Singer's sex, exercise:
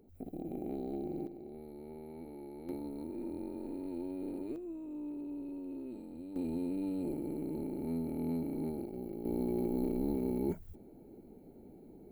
male, arpeggios